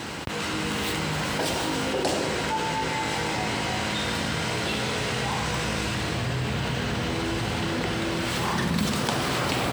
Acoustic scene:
elevator